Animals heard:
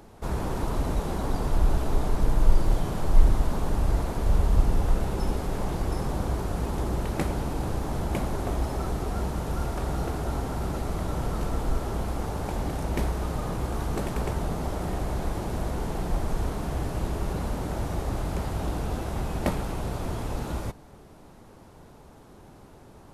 Canada Goose